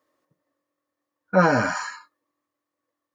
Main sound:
sigh